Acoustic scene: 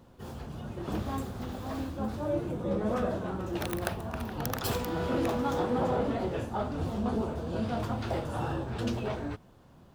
crowded indoor